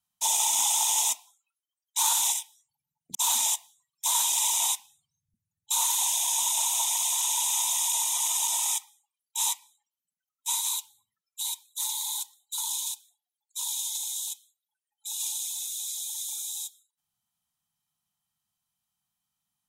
A spraying sound I made using an air freshener spray.
Recorded with a CD-R King PC Microphone and processed on Adobe Audition.
aerosol, Air, Gas, Spray